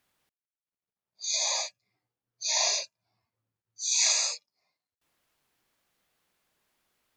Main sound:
sniff